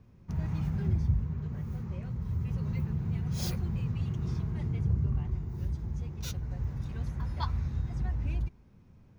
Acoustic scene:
car